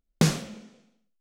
MEB SNARE 001
Heavier real snares phase-matched, layered and processed.
drum, snare